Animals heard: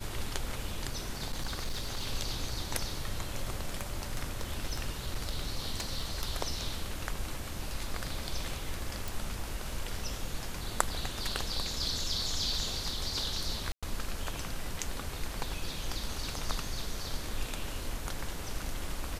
Eastern Chipmunk, Ovenbird, Red-eyed Vireo